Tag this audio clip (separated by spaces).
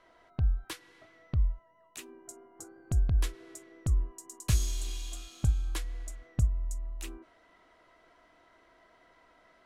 2016 Hip bass beat drum free hard hop instrumental kick loop new random rap snare trap